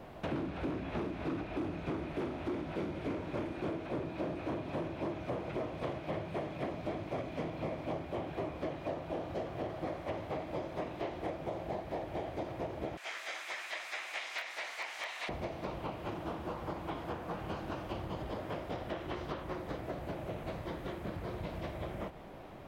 Juna, höyryveturi, vihellys, lähtö / A steam train, steam locomotive, whistle, bumpers crashing, pulling away puffing, receding
Veturi (Tr1) ja 10 vaunua. Vihellys, lähtö puuskuttaen, puskurit ryskyvät, juna etääntyy.
Paikka/Place: Suomi / Finland / Rajamäki
Aika/Date: 06.04.1971
Field-Recording, Finland, Finnish-Broadcasting-Company, Juna, Junat, Raideliikenne, Rail-traffic, Railway, Rautatie, Soundfx, Steam-train, Suomi, Tehosteet, Train, Trains, Vihellys, Whistle, Yle, Yleisradio